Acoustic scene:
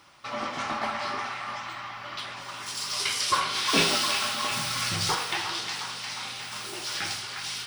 restroom